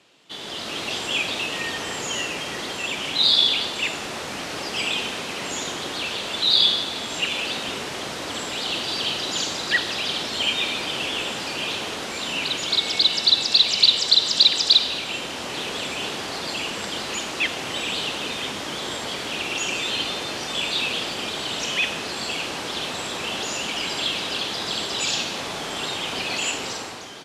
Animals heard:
American Robin, Blue-headed Vireo, Hermit Thrush, Ovenbird, Red-eyed Vireo, Unknown